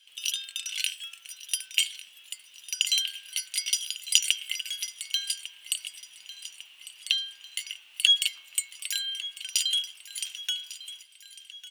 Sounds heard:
wind chime, chime, bell